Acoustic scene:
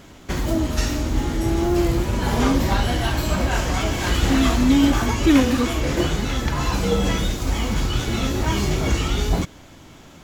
restaurant